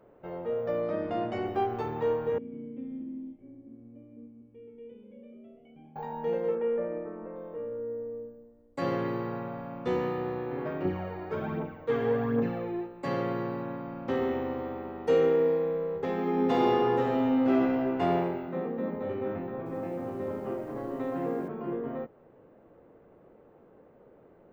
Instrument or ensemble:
solo piano